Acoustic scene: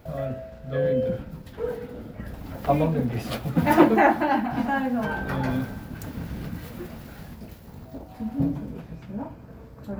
elevator